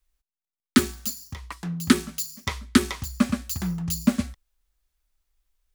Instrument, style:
drum kit, soul